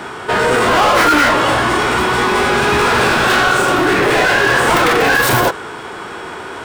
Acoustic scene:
crowded indoor